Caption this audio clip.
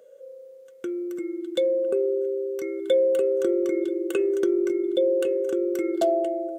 Kalimba melody 2
Kalimba original melody
kalimba, melody, thumb-piano